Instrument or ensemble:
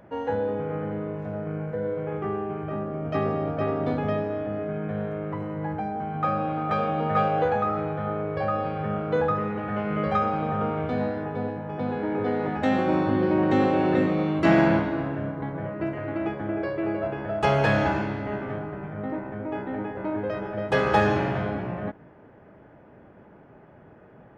solo piano